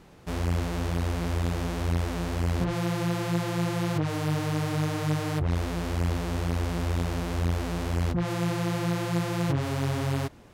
dnb reese
Traditional Drum&Bass (dnb) reese synth made in Absynth 4